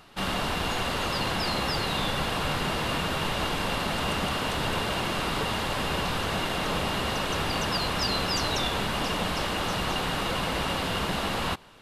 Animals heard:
Cabanis's Ground-Sparrow